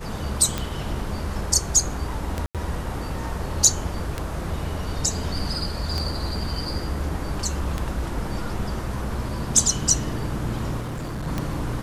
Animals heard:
Rufous-capped Warbler, Tropical Kingbird